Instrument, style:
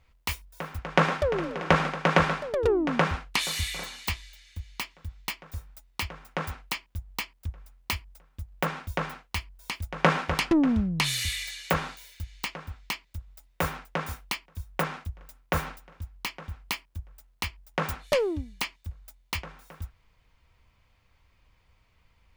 drum kit, reggae